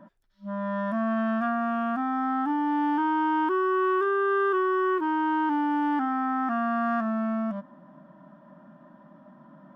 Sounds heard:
wind instrument and woodwind instrument, musical instrument, music